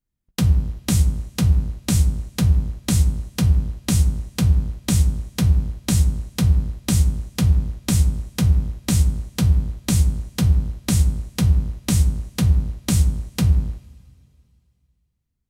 PapDrum 1 4/4 120bpm
This is part 1 of the same drum line from a recent song I made.
4, 120-bpm, hard, techno, quantized